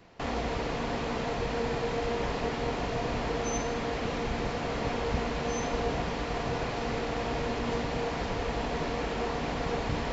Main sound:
fan